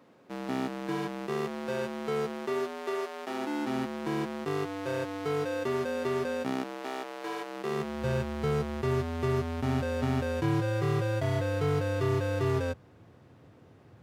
This is a short loop i made with my video tutorial.
Thank you for the effort.